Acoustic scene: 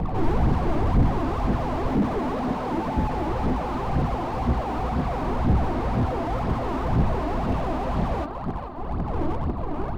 subway station